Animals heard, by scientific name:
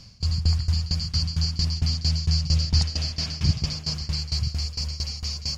Cicada orni